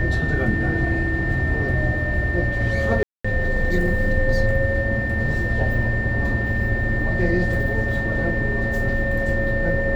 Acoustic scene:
bus